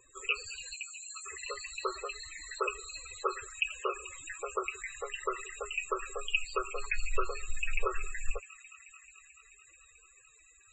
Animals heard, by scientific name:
Boana bischoffi, Boana faber, Boana leptolineata, Sphaenorhynchus surdus